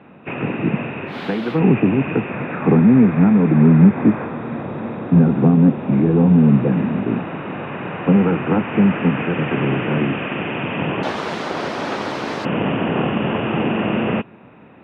Radio noise and static
I've scanned the radio frequencies with an old radio and recorded with my Tascam DR-05 via the headphone jack. You can hear some weird looping patterns and sound fragments from random radio stations.
buzz, random